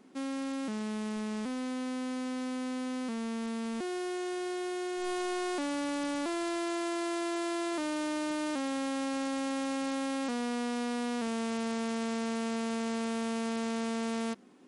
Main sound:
rooster crow